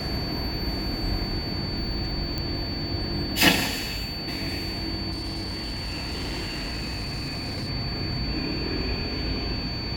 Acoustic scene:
street